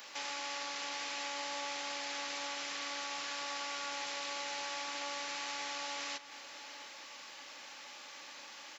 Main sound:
fan